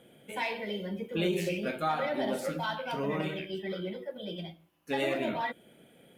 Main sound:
throat clearing